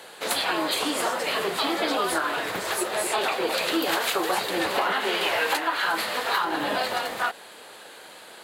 London Underground: Circle line ambience
Sound of the Circle Line on the London Underground 'Tube' system. Recorded with binaural microphones on the train.
metro, england, train, station, subway, binaural, departing, field-recording, rail, transport, underground, london, railway-station, platform, arrival, railway, trains, london-underground, headphones, departure, tube, announcement